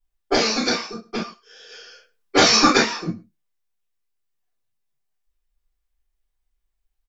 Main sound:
cough